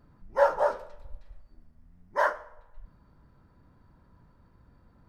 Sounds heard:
bark, dog, domestic animals and pets, animal